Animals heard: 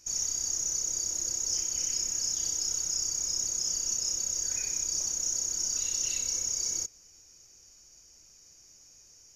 Black-faced Antthrush, Buff-breasted Wren, Cobalt-winged Parakeet, Ringed Woodpecker, unidentified bird